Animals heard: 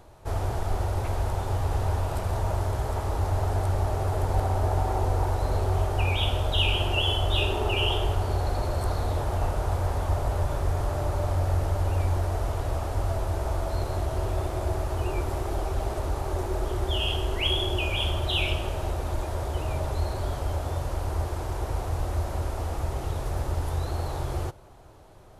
Scarlet Tanager